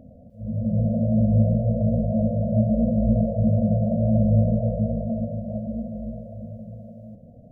ambient horror, well maybe it would be use it to create suspense. Recorded whit LMMS (Linux MultiMedia Studio)
macabre, dramatic, haunted, spooky, background-sound, terror, suspense, Gothic, bogey, sinister